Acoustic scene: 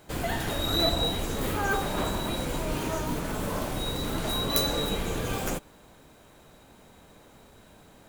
subway station